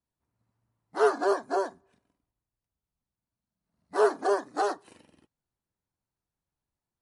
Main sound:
dog bark